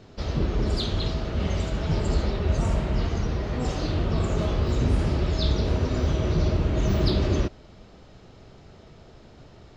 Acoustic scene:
subway station